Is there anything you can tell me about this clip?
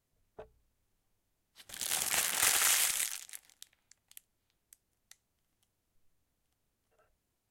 Paper Crumple (Short)
Short paper (baker bag) crumple sound I recorded with a H4N.
bakery, trash, bread, bun, crumple, paper, h4n